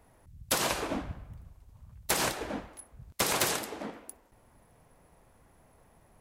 this sound is recorded at the gun itself